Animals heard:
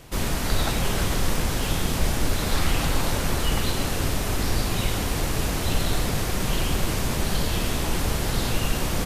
Red-eyed Vireo